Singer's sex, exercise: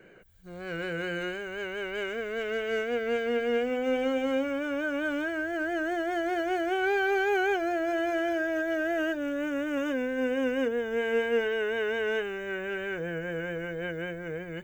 male, scales